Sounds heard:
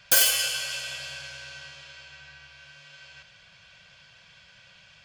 hi-hat, cymbal, percussion, musical instrument, music